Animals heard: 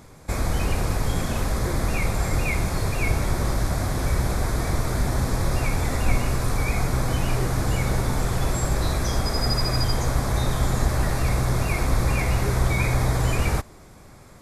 American Robin, Song Sparrow